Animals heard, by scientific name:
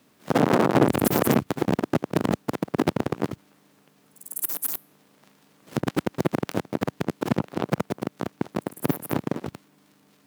Albarracinia zapaterii